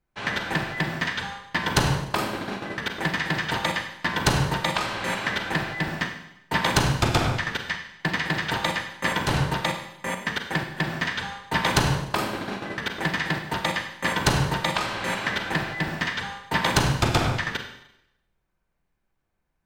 I recorded my printer with my iPhone and the Mikey from Blue Microphones. Then I edited, gated and processed the hell out of it.
120bpm, iphone, loop, mechanical, mikey, printer, rhythm, tenfour